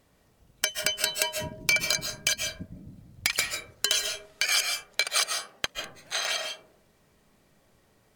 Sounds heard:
glass